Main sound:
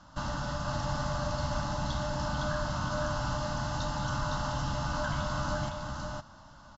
pump